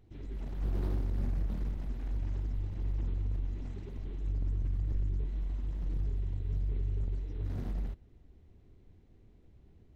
Combination of two sound files, both created by generating a feedback
loop with my mixer and a Boss digital delay stompbox. The two files
were recorded in my studio with a SM57 and a minidisk. One file is
pitched down, the other is pitched down and processed, using DFX
Geometer. The result is a low hum with some hiss on top of it and in
the background there are some shuffling and more grainy sounds.
rumble, low, hum, drone